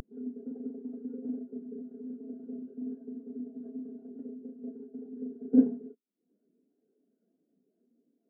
ultra-long-90second-drumroll ceremony
90 second version of a drum roll for request. Extended.
Sound ID is: 569906